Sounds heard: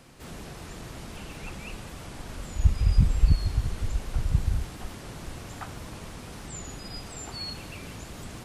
bird, wild animals, animal